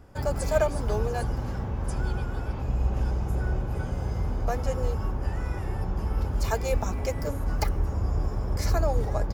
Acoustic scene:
car